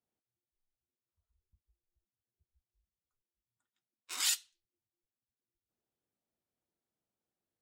Large kitchen knife scraped along metal.
sharp, scrape, knife